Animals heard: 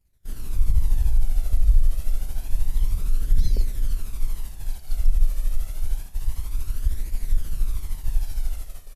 Eurasian Skylark, Hawaii Amakihi, Warbling White-eye